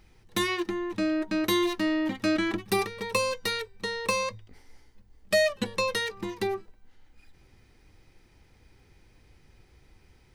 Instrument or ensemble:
acoustic guitar